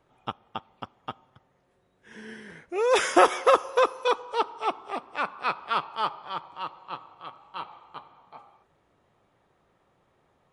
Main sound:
laughter